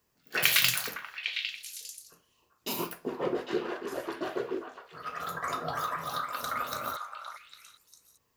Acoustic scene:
restroom